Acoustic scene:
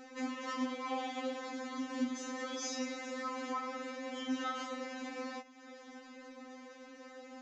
cafe